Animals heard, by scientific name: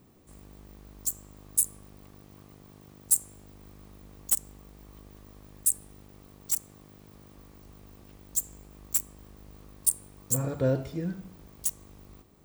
Eupholidoptera megastyla